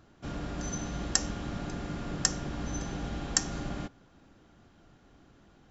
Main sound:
valve